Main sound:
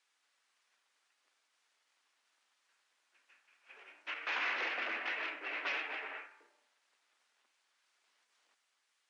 footsteps